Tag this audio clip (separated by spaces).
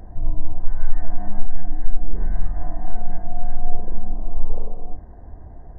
ambient deep horror surrealistic